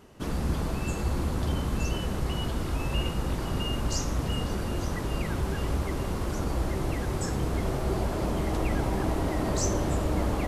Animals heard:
Melodious Blackbird, Rufous-capped Warbler